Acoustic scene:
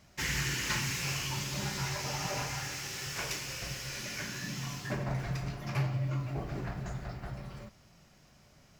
restroom